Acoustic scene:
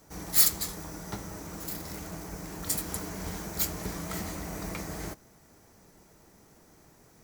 kitchen